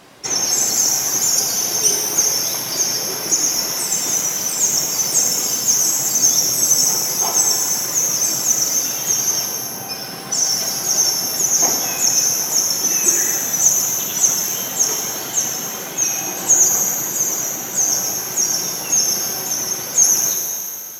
the starling brings food to his children
birds, noise, nature, recorder